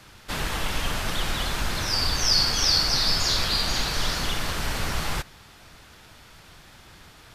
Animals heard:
Louisiana Waterthrush, Red-eyed Vireo